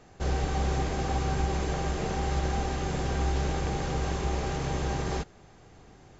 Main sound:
fan